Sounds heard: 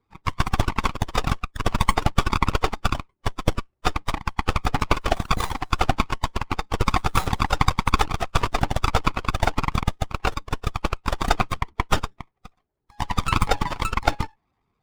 keyboard typing, phone ringing